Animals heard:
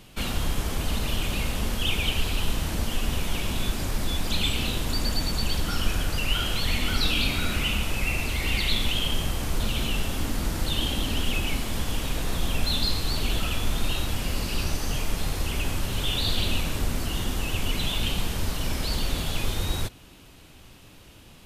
American Crow, Black-throated Blue Warbler, Eastern Wood pewee, Red-eyed Vireo, Rose-breasted Grosbeak, Song Sparrow